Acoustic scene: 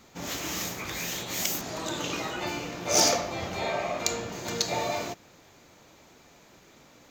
restaurant